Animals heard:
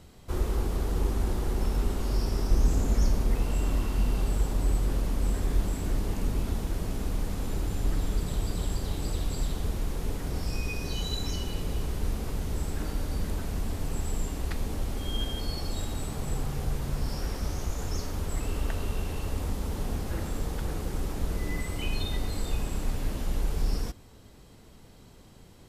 Golden-crowned Kinglet, Hermit Thrush, Northern Parula, Ovenbird, Red-winged Blackbird